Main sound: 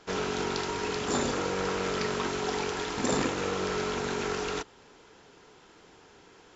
pump